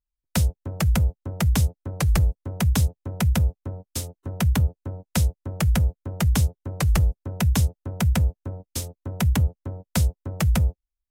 short shark theme for game